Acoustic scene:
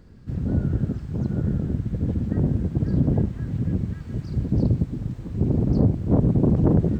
park